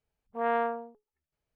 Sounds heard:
brass instrument, musical instrument, music